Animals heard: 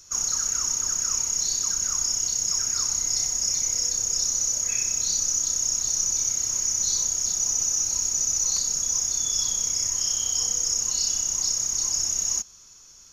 Black-faced Antthrush, Black-spotted Bare-eye, Black-tailed Trogon, Gray-fronted Dove, Great Antshrike, Thrush-like Wren, unidentified bird